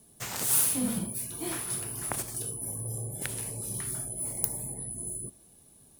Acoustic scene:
elevator